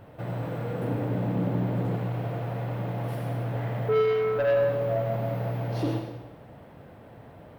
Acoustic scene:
elevator